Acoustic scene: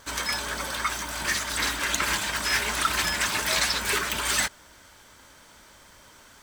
kitchen